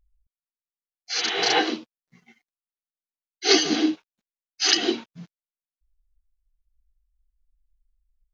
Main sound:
sniff